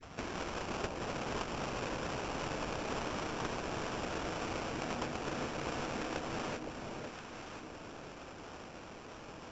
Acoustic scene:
kitchen